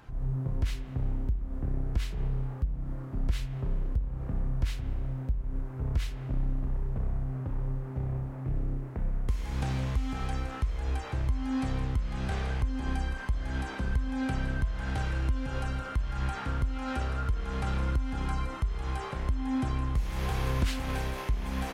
Cyberpunk retro crossover track part of a series of concept track series called "bad sector"